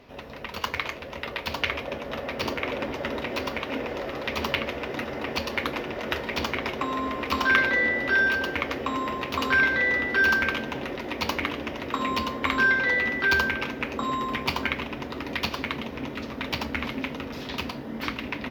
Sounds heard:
keyboard typing, phone ringing